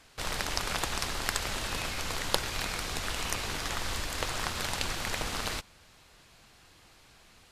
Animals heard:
American Robin